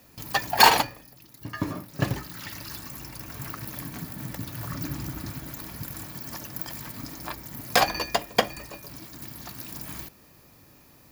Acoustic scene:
kitchen